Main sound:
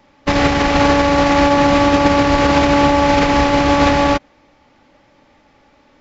fan